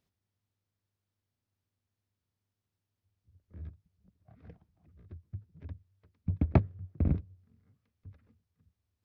Contact Stair Creak 2
Creaks and groans. Muffled with a bit of crunch from microphones
Microphone: 2 x cDucer contact mic's in stereo